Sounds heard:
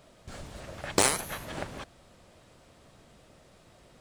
fart